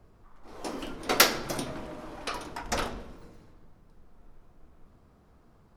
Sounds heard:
door, domestic sounds and home sounds